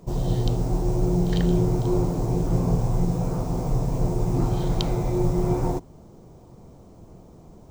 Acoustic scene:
elevator